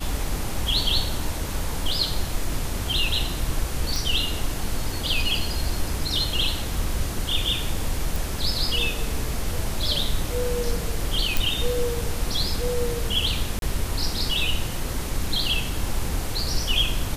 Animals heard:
Mourning Dove, Red-eyed Vireo, Yellow-rumped Warbler